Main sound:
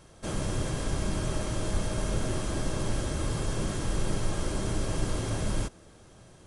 piano